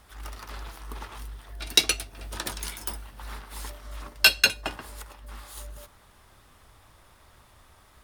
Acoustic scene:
kitchen